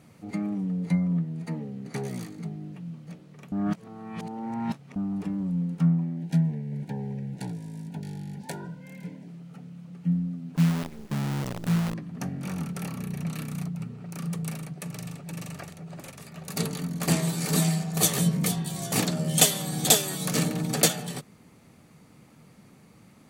guitarra desafinada
A friend of mine was changing his guitar strings so I decided to record it on my iPhone.
out, tone, Guitar, nylon, guitarra, detuning, acoustic, desafinada